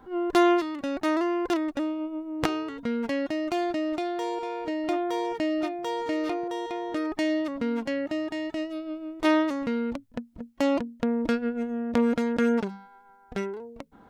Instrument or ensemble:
acoustic guitar